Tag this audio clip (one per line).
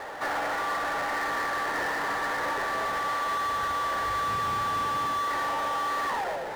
class
sound